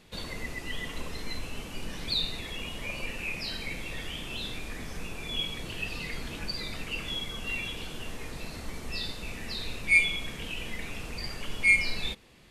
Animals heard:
Apapane, Iiwi, Red-billed Leiothrix